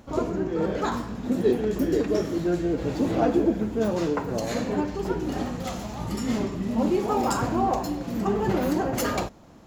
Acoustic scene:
restaurant